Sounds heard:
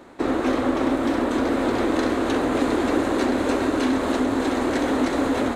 boat and water vehicle, vehicle